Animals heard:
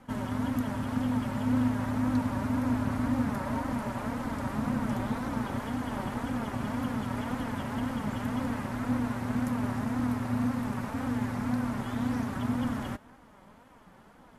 Northern Cardinal